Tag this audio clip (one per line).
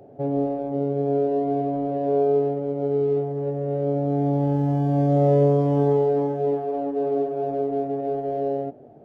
dark
ambient
rude
drone
thriller
electronic
wide
horror
deep
cold
melodic
cinematic
angry
anxious
synthetic
thrill
kino